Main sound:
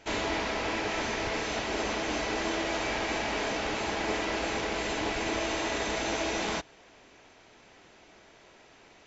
fan